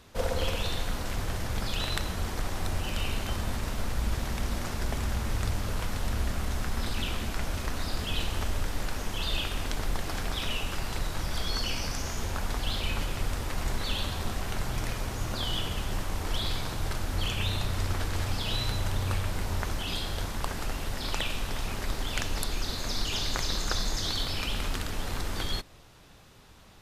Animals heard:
Black-throated Blue Warbler, Ovenbird, Pileated Woodpecker, Red-eyed Vireo